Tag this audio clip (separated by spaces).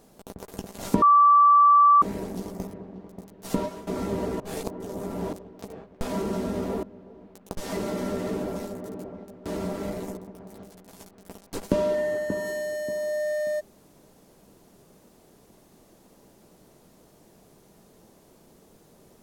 clank drop hit industrial metal-pipe ping resonance ringing scary steel-pipe